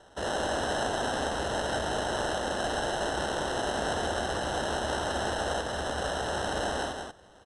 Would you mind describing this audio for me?
Crickets in the beautiful state of Veracruz Mexico
Crickets and Rain drops in the beautiful state of Veracruz Mexico. April 3, 2013 Recorded with my Tascam DR-5